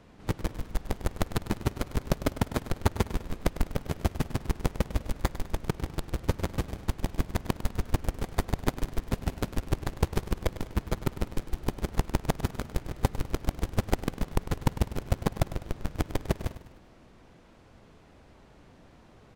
1900 33 rpm record crackle (high wear)
A record crackle I built in Audacity. The year and rpm are in the file name.
warp, rpm, record, wear, hiss, crackle, vinyl